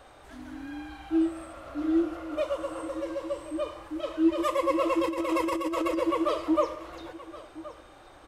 2012 05 2012 Siamang gibbon
Rutting cries of a group of Siamang gibbons in the Duisburg zoo, Germany. Very loud and impressive. Zoom H4n